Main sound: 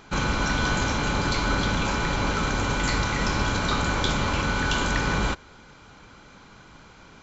pump